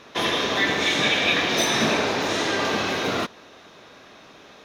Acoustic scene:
subway station